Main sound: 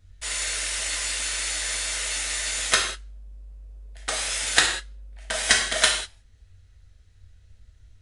power drill